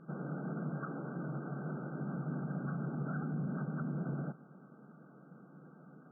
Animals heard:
Montezuma Oropendola